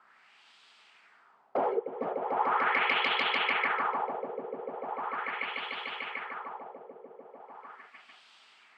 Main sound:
cough